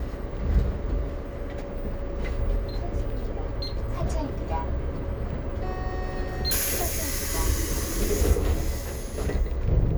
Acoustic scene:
bus